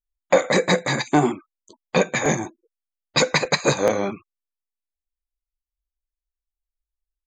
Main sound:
throat clearing